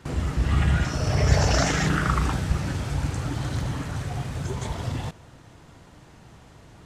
Registro de paisaje sonoro para el proyecto SIAS UAN en la ciudad de Palmira.
registro realizado como Toma No 07-ambiente 3 parque de los bomberos.
Registro realizado por Juan Carlos Floyd Llanos con un Iphone 6 entre las 11:30 am y 12:00m el dia 21 de noviembre de 2.019
Of, Toma, Sonoro, Proyect, SIAS